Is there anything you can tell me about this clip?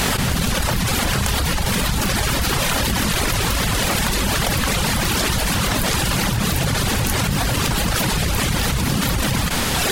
NYC Rain 2- close perspective, thunder distant, traffic
NYC Rain Storm; Traffic noise in background. Rain on street, plants, exterior home.Close Perspective
NYC, Rain, Storm, Thunder, Weather